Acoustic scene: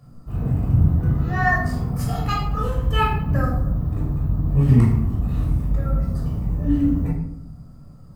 car